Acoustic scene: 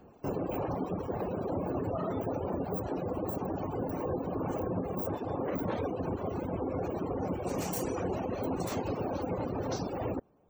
subway station